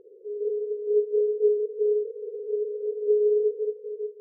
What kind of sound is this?
Funny Sine
Weird sine-wave thingy
abstract, alien, effect, future, fx, pulsing, sci-fi, sfx, sine, sound, sound-effect, soundeffect, strange, weird